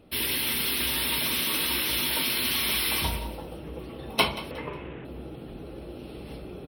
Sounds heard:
light switch, running water